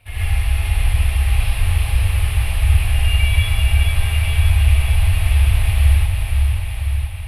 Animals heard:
Wood Thrush